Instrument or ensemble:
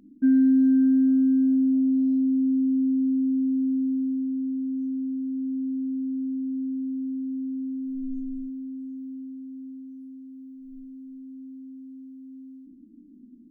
hand chimes